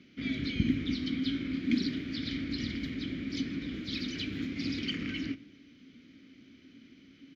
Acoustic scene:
park